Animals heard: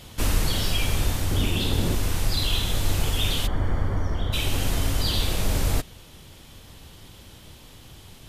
Red-eyed Vireo